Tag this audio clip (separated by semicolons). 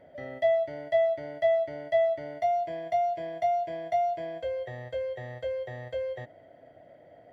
ambiance; Fast; fun; instruments; jam; Keys; Piano; sample; Simple